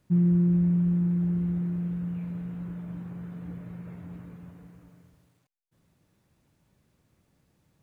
single string plucked medium-loud with finger, allowed to decay. this is string 11 of 23, pitch F3 (175 Hz).